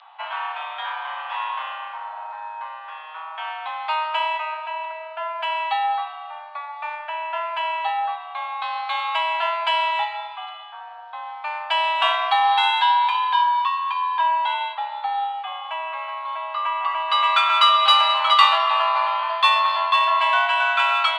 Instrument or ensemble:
solo piano